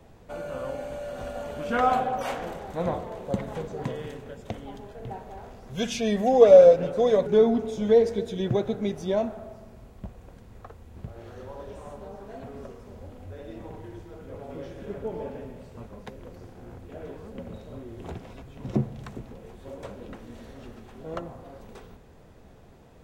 theater crew stage setup voices quebecois and mandarin2
crew, mandarin, quebecois, setup, stage, theater, voices